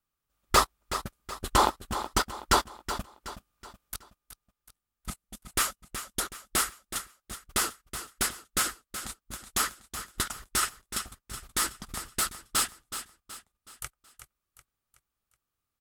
Clap 3 mono
A lofi beatboxed clap sound.
mono, beatboxing, lofi, clap